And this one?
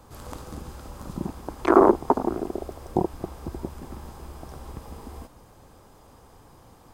Brief recording of my stomach gurgling after lunch.